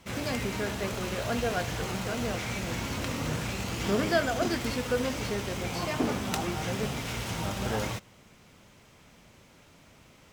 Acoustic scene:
restaurant